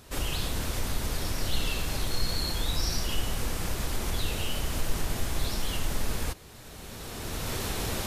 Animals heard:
Black-throated Green Warbler, Ovenbird, Red-eyed Vireo